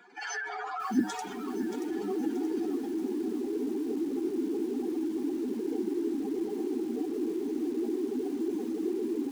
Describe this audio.
A mono recording of a tankless water heater burning.
Sounds like a combination of high and low pitched noise.
At the end you hear water running into the sink.
water-heater, noise, gas, burning